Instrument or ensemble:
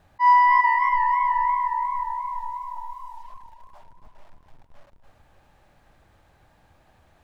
harpsichord